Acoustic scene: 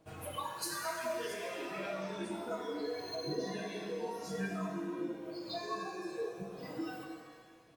crowded indoor